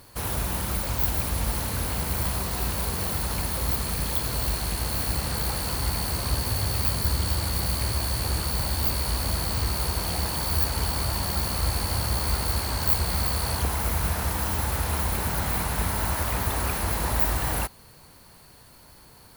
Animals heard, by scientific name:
Pteronemobius lineolatus